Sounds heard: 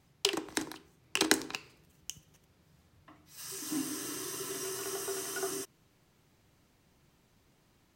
running water